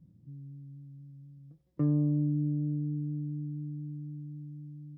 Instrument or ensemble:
electric guitar